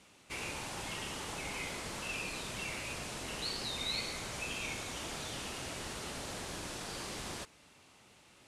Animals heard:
American Robin, Eastern Wood pewee